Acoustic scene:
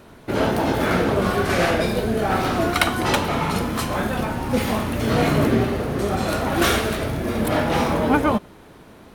crowded indoor